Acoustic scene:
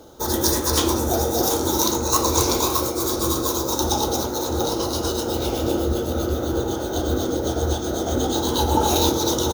restroom